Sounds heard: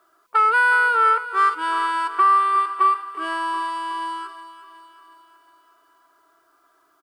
harmonica, musical instrument, music